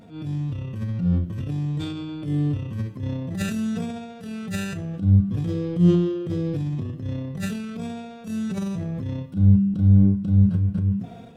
Boogie Guitar loop
The single track of one of the guitar loops that I played.
loop, Guitar, Boogie